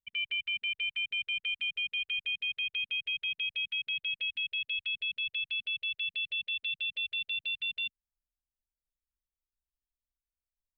A Increasing target lock tone I generated for a personal project. It is Rough and meant to be tweaked for your needs. Sound is supposed to emulate an electronic weapon lock sound.